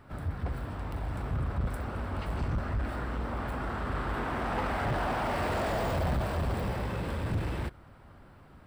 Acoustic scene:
street